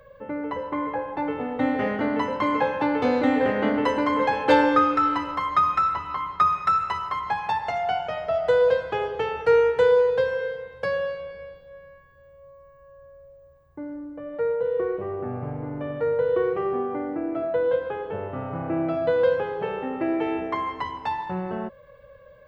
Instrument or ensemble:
solo piano